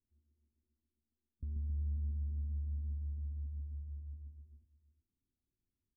Spring Boing
A sound similar to a spring vibrating created using AniMoog for iOS.